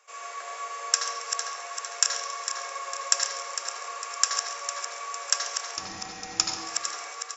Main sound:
valve